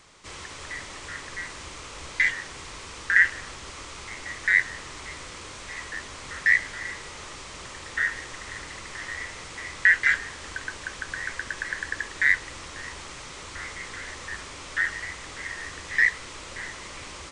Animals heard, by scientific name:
Boana bischoffi